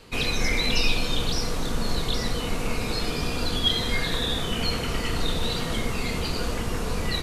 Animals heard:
Apapane, Hawaii Creeper